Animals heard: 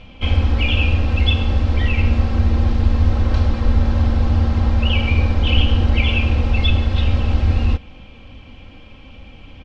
American Robin